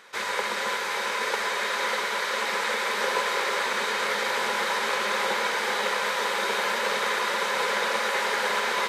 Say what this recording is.
Kenwood Kettle Boiling
Boiling Kettle
Recorded on an iPhone 4S with a Tascam iM2 Mic using Audioshare App
Kettle, Tascam-iM2